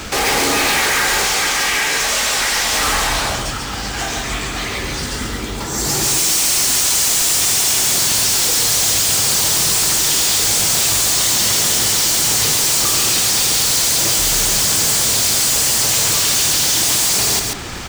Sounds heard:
running water, toilet flushing